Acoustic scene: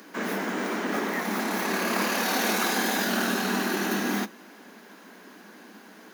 street